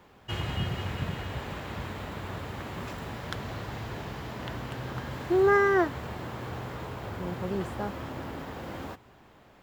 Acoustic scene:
residential area